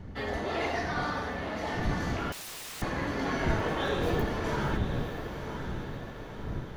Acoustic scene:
crowded indoor